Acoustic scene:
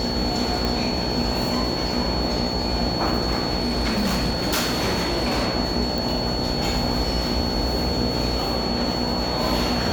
restaurant